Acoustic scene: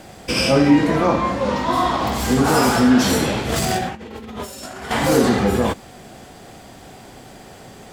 restaurant